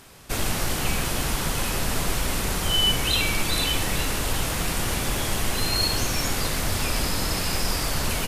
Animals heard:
Hermit Thrush, Orange-crowned Warbler